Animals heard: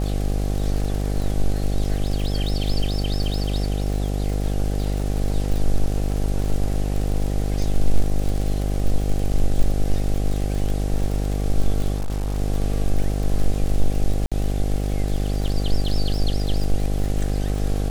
Hawaii Amakihi